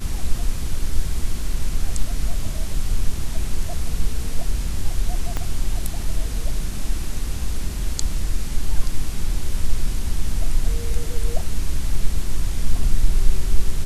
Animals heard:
Hawaiian Petrel